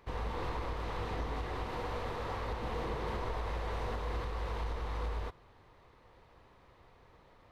Field recording of a train ride in the western outskirts of Paris. I wanted to capture what passengers actually hear when they take that train.
bombardier, field-recording, France, TER, train, train-ride